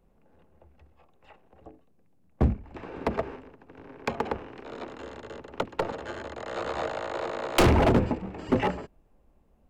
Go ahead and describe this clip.
A hydrophone field-recording of sections of ice being levered against the main body of ice in a pond.DIY Panasonic WM-61A hydrophones > FEL battery pre-amp > Zoom H2 line-in.
trosol, crack, thump, creak, field-recording, hydrophones, water, squeal, lever, groan, ice, spaced-pair